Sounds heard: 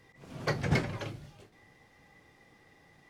subway and metro and underground, rail transport, vehicle